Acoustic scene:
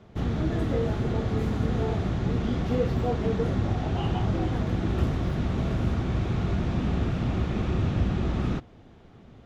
subway